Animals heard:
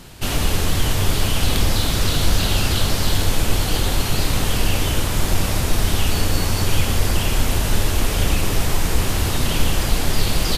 Black-throated Green Warbler, Ovenbird, Red-eyed Vireo